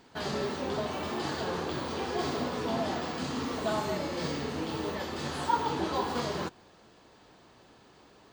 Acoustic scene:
cafe